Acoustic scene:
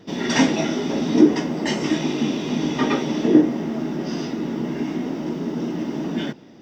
subway